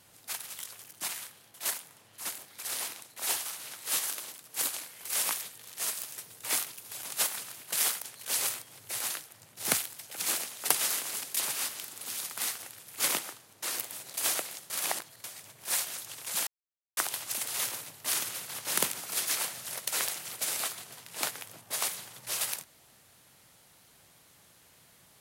Woodland Walk Through Leaves
Woodland walk through dried leaves across the path
wood, scrunch, walk, leaves, twigs, footsteps